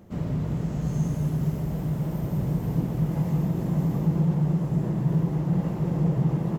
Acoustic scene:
subway